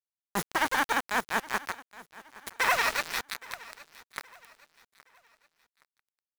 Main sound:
laughter